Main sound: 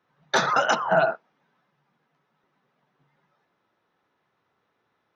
cough